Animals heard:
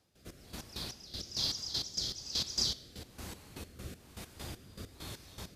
Black-capped Chickadee, Black-throated Green Warbler, Ovenbird